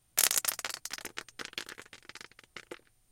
One day in the Grand Canyon I found a deep crack in a cliff so I put my binaural mics down in it then dropped some small rocks into the crack. Each one is somewhat different based on the size of the rock and how far down it went.